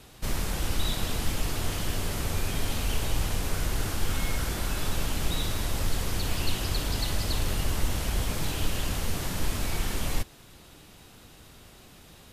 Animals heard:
Hermit Thrush, Ovenbird, Red-eyed Vireo